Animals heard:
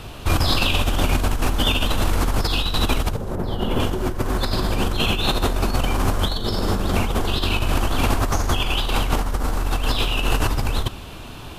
Black-capped Chickadee, Red-eyed Vireo